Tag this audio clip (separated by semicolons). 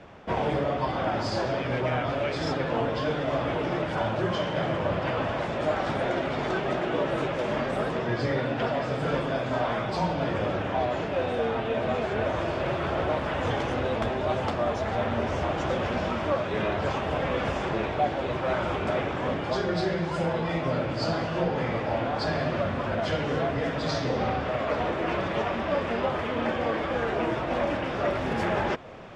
ambience; announcement; audience; cricket; crowd; sport; tannoy